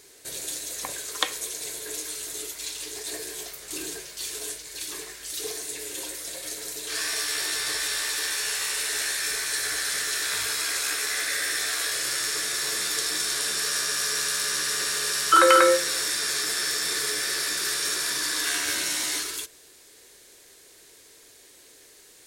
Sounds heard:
phone ringing, running water